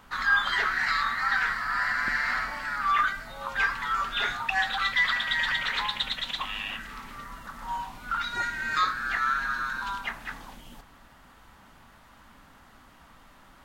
TB2 track 03a
This recording was done March 10th, 2009, on Sherman Island, California. Playback is at half-speed.
blackbirds, california, sherman-island